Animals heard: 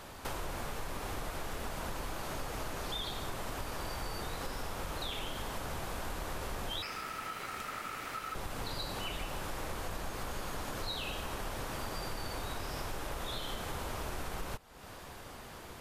American Crow, Black-throated Green Warbler, Blackburnian Warbler, Blue-headed Vireo